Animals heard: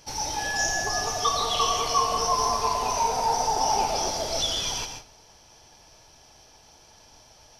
Black-billed Thrush, Buff-throated Saltator, Thrush-like Wren